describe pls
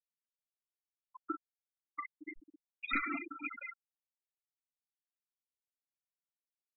Aluminium Cans Tipped
A stereo recording of aluminium beer cans being tipped on a carpeted floor ready to be crushed by feet. Rode NT4 > FEL battery pre-amp > Zoom H2 line in.
aluminium, beer-cans, cans, crash, falling, metallic, stereo, tinnies, tipped, tubes, xy